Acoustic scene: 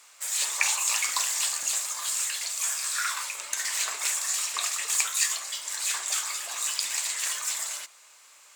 restroom